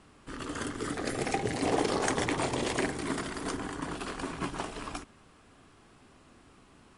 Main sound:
car